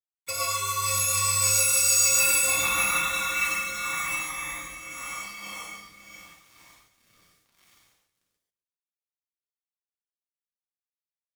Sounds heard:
musical instrument, music